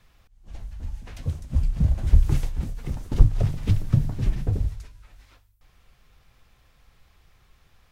Running down carpeted stairs
Recorded on a Rhode NT2-A, placed at middle of stairs. Running down
carpet, house, run, stairs